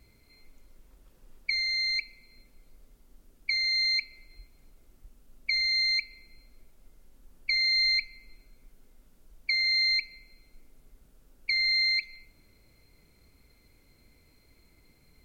Beeping Danger
Beep, Beeping, Boop